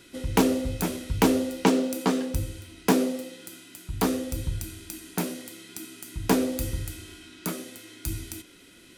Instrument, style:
drum kit, rock